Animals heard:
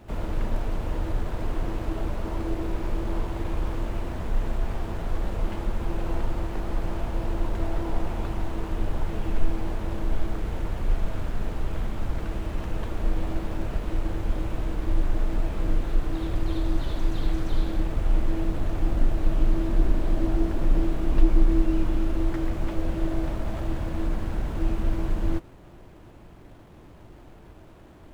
Ovenbird